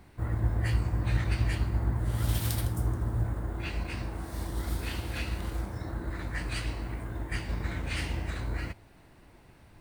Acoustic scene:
park